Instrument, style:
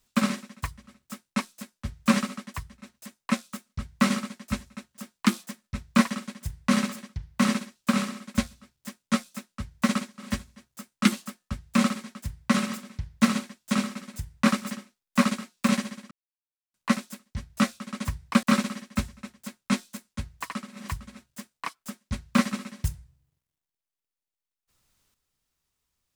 drum kit, neworleans